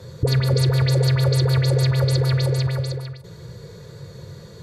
KOUDSI Linda 2015 2016 strangemachine
*You hear the distant sound of a machine and try to avoid it, maybe it can harm you... or it can make you disapear. You forgot to bring weapons with you and all you can find on this planet are silver colored stones and sand… You have to play it safe.*
For this sound, I generate a tone with a sinusoidal waveform. I also applied effects (Wahwah, Fade out) and changed the speed and pitch. Everything was made on Audacity.
Description du son :
V’’ : Itération varié
1) Masse: groupe nodal c’est-à-dire plusieurs sons complexes.
2) Timbre harmonique: son riche en harmoniques, brillant
3) Grain: le son est lisse car le son de base est une fondamentale pure (sinusoïde).
4) Allure: il comporte un léger vibrato car il y a une modulation périodique du son, c’est-à-dire que la hauteur du son autour de sa tonalité varie.
5) Dynamique: l’attaque du son est brute, le son débute directement sans fondu d’ouverture.